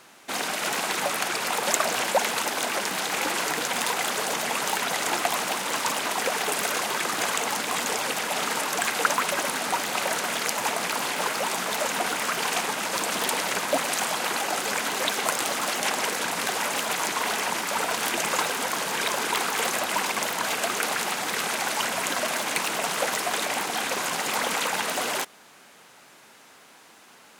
All in pack recorded today 3/29/14 on the Cataract Trail on Mt. Tam Marin County, CA USA, after a good rain. Low pass engaged. Otherwise untouched, no edits, no FX.
babbling, brook, creek, flowing, gurgle, liquid, stream, water